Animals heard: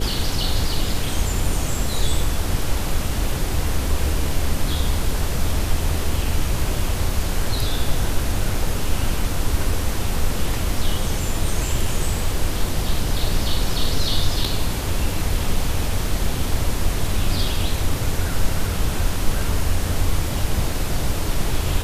Blackburnian Warbler, Blue-headed Vireo, Ovenbird